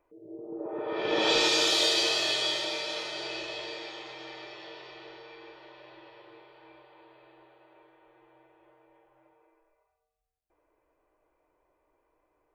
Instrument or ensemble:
suspended cymbal